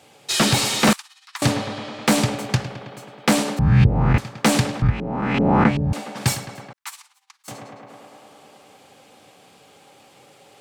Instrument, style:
drum kit, funk